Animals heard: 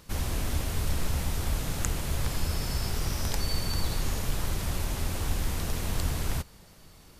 Black-throated Green Warbler